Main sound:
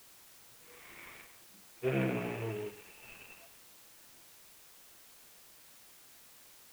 sigh